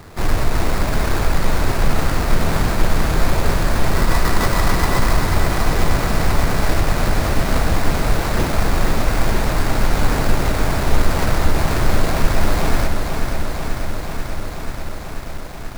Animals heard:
Black-throated Blue Warbler, Dark-eyed Junco, Pileated Woodpecker, Red-eyed Vireo